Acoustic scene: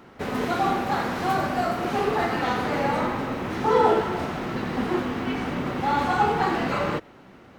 subway station